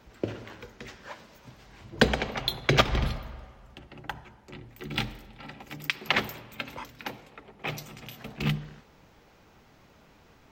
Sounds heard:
door open close, footsteps, keychain